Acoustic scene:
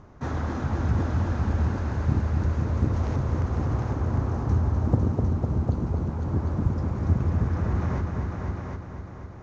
street